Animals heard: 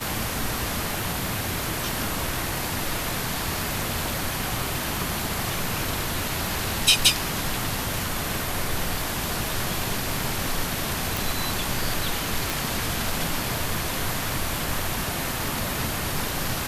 White-crowned Sparrow